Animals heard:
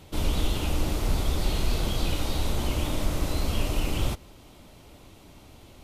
Ovenbird, Red-eyed Vireo